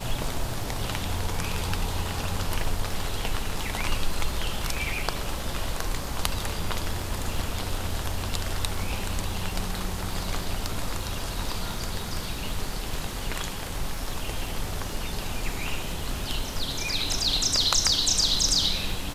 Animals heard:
Ovenbird, Scarlet Tanager